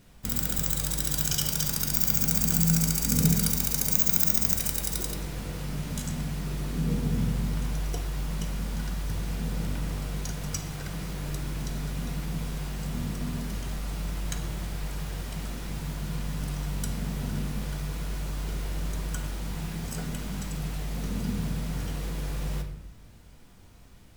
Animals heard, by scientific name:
Odontura glabricauda